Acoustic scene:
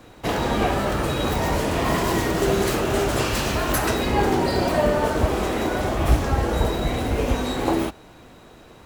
subway station